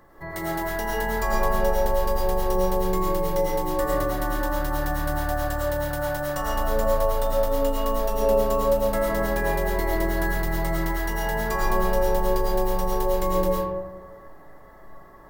the musican
I made this sound with lmms. Just listen and decide if you like it or not... I used three SynthAddSubFX plugins and some other like kicker too. You dont have to credit. Write in the comments for what you used it!
electronic, Ambiance, sci-fi, music, atmosphere